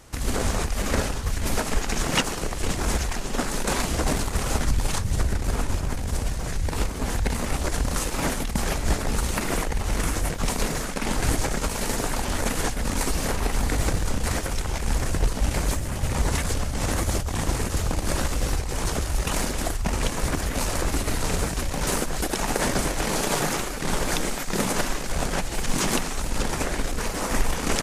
persone che camminano sulla neve
People walking on fresh snow